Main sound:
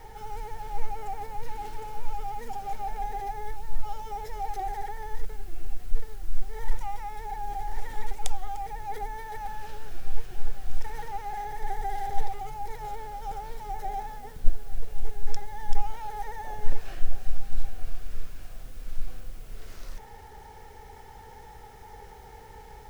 mosquito